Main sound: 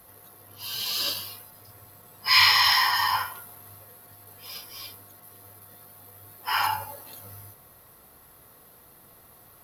sigh